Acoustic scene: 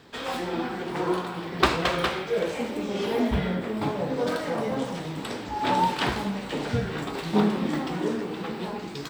crowded indoor